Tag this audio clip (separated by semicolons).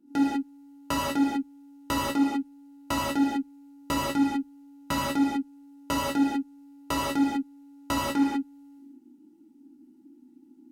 Modular; Mungo; Synth; W0